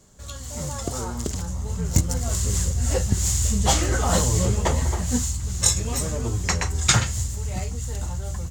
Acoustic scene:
restaurant